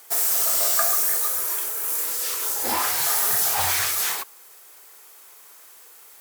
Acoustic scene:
restroom